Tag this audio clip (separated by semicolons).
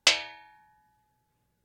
Metal; tink; Impact; bang; Hit